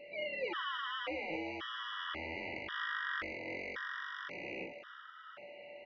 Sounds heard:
squeak, cupboard open or close, door, domestic sounds and home sounds